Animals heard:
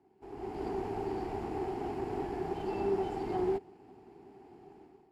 Hermit Thrush, Red Crossbill